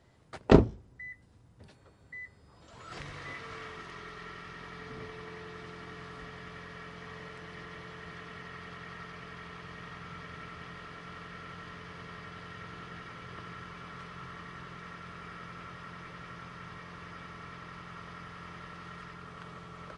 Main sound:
car